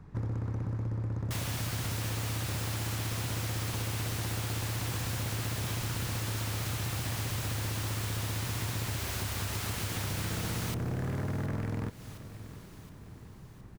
Harley Davidson XLCH 1974 8
Harley Davidson XLCH 1974, 1000 cc, during riding recorded with Røde NTG3 and Zoom H4n. Recording: August 2019, Belgium, Europe.
1974, Belgium, Harley-Davidson, Motorbike, Motorcycle, XLCH